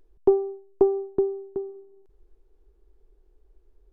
Low-signal
A notification sound signifying the user is out of range